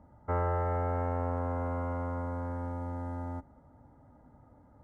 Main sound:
piano